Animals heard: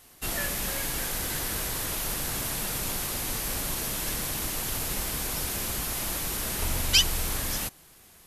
Erckel's Francolin, Hawaii Amakihi